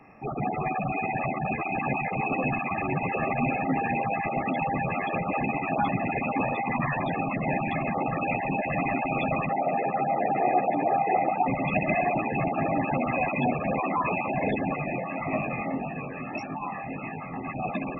Webmic picking up ambient sounds (mostly the news on TV and the computer fan) put through a severe (but smooth sounding) digital distortion to the point of leaving the sound unrecognisable. Although digital distortion methods were used, the distorted sound is smooth, not the type of harsh, gritty distortion one would associate with digital distortion methods.